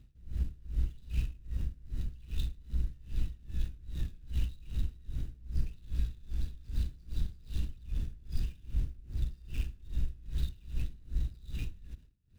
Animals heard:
Blue Jay, Ovenbird, Red-eyed Vireo